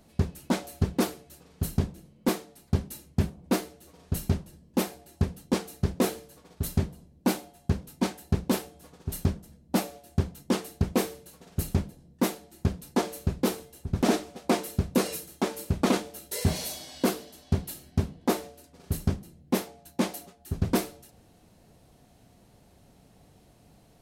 Drums Funk Groove 3
Funky, groovy drum beat I recorded at home.
Recorded with Presonus Firebox & Samson C01.